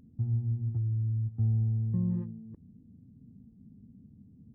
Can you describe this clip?
recording by me for sound example for my course.
bcl means loop because in french loop is "boucle" so bcl